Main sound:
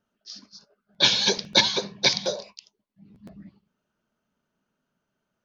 cough